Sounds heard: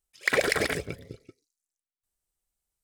gurgling, water